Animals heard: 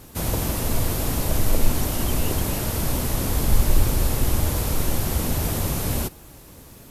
Rock Wren